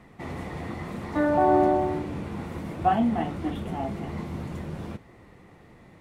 Recorded with Tascam DR-44WL on 19 Nov 2019 Berlin
Recorded from inside train U8